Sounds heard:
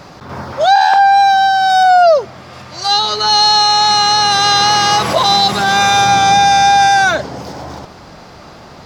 traffic noise and roadway noise, motor vehicle (road), vehicle